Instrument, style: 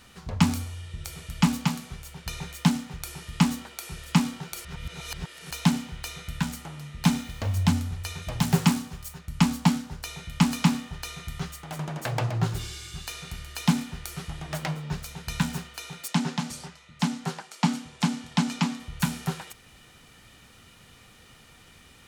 drum kit, latin